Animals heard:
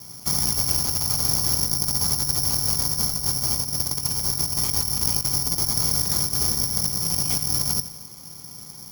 American Robin, Hairy Woodpecker, Ovenbird